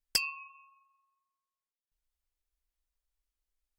Common tumbler-style drinking glasses being tapped together. Resonates nicely with a ping. Close miked with Rode NT-5s in X-Y configuration. Trimmed, DC removed, and normalized to -6 dB.
glass, resonant, tap, tumbler